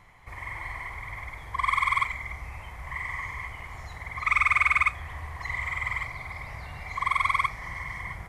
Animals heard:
American Robin, Common Yellowthroat, Gray Catbird